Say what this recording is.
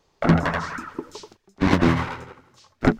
deep echo tube 1 168 bpm
chilled solo guitar from a friend
chill, guitar, solo